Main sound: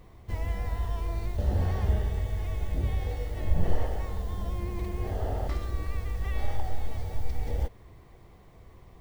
mosquito